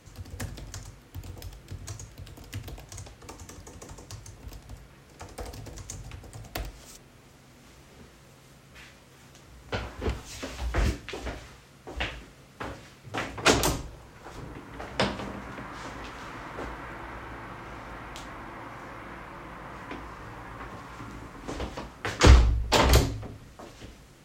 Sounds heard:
footsteps, keyboard typing, window open close